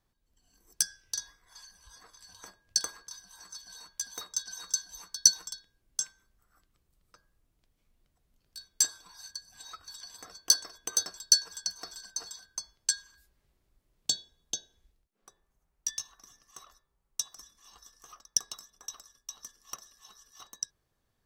Stirring Cup
Stirring a cup of boiling water.
stirring, hot, stir, mug, cups, cup, spoon, clink, tea, coffee